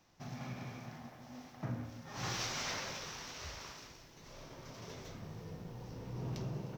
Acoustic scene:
elevator